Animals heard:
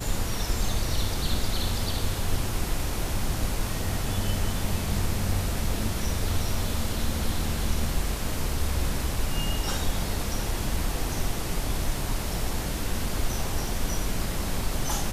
Brown Creeper, Hermit Thrush, Ovenbird, Red Squirrel